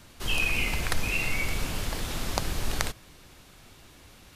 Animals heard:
American Robin